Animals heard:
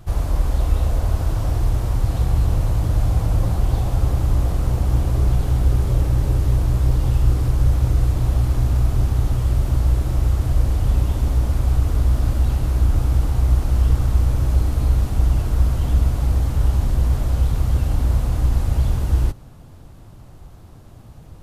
Black-throated Green Warbler, Red-eyed Vireo